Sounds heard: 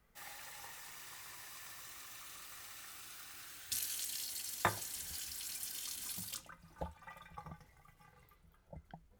fill (with liquid), sink (filling or washing), liquid, domestic sounds and home sounds